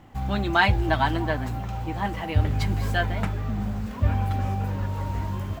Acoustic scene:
park